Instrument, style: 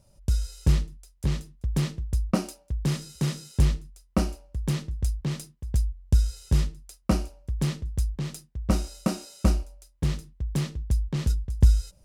drum kit, neworleans